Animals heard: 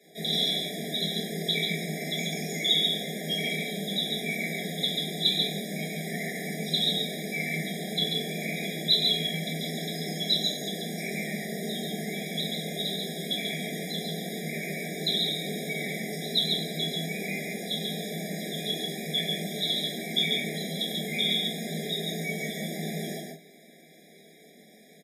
American Robin, Black-headed Grosbeak, Hermit Warbler